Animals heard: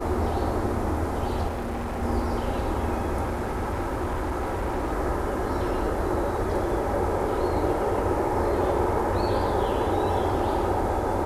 Eastern Wood-Pewee, Red-eyed Vireo